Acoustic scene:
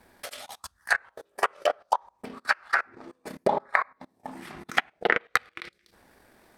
restroom